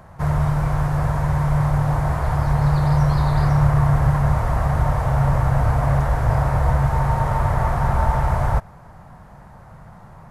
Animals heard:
Common Yellowthroat